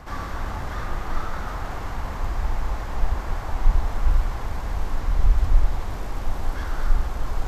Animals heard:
American Crow